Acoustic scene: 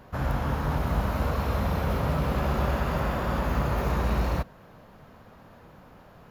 street